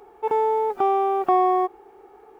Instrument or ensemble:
electric guitar